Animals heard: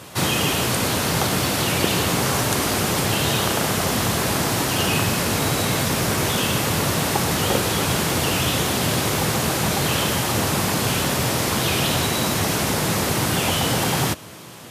Black-throated Green Warbler, Red-eyed Vireo